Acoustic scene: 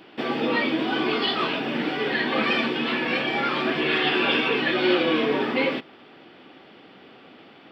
park